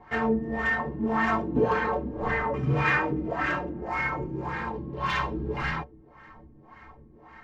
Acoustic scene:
cafe